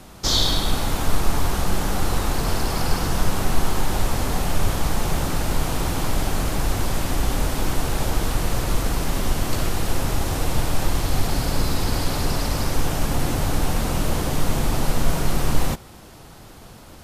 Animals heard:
Black-throated Blue Warbler, Ovenbird, Pine Warbler